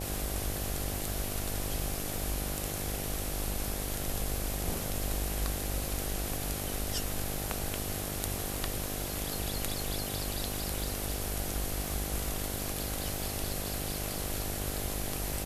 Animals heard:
Hawaii Amakihi